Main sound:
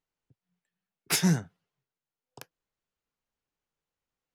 sneeze